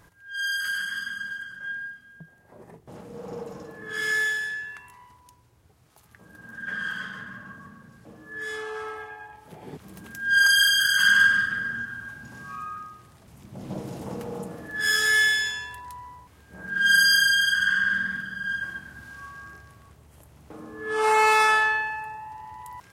Opening and closing a squealy tractor door.
tractor, metal, rusty, door, squeal